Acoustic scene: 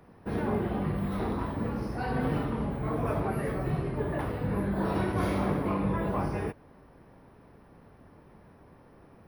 cafe